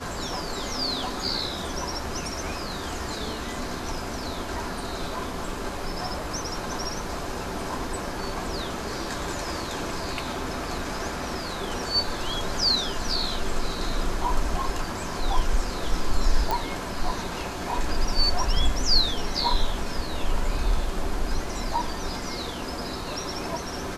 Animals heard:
Rufous-collared Sparrow